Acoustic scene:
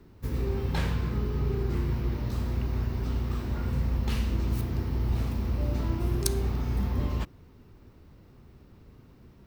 cafe